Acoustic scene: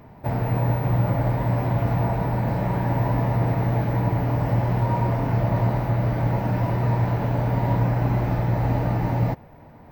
elevator